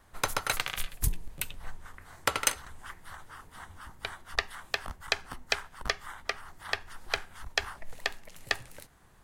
SoundScape JPPT6 ClassFinlandSounds
Portugal, soundscape, 6th-grade, Joao-Paulo-II